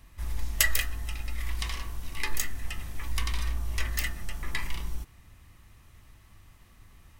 hanging swaying spring.